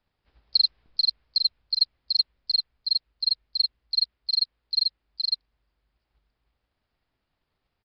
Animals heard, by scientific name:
Gryllus bimaculatus